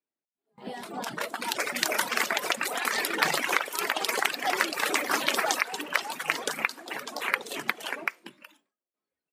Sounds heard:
applause, human group actions